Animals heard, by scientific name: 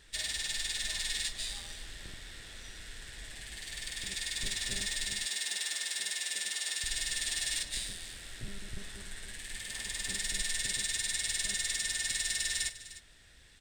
Psaltoda harrisii